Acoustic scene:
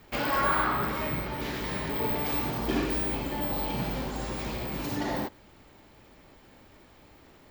cafe